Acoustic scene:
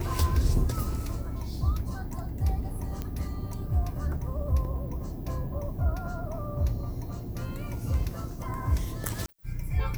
car